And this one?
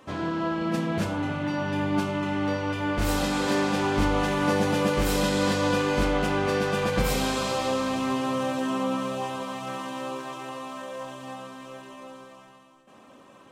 Emotive film music
Small orchestral theme for movie music.
Best regards!
emotional, emotive, epic, film, music, orchestral, romantic